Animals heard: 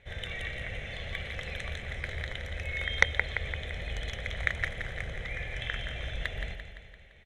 Blue Jay, Wood Thrush